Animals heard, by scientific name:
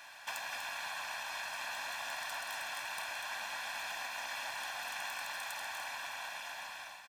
Platypedia putnami